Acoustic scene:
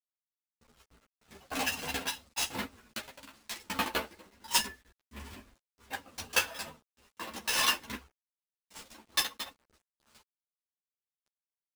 kitchen